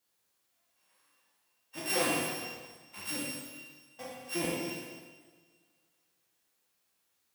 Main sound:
sneeze